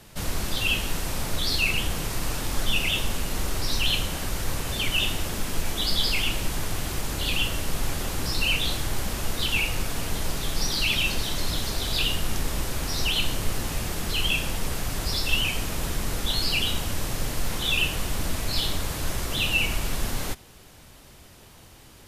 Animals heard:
Ovenbird, Red-eyed Vireo